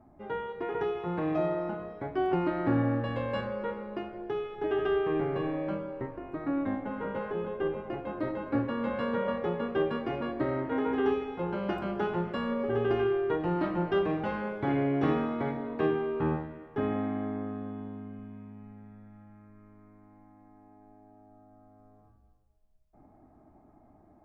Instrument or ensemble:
solo piano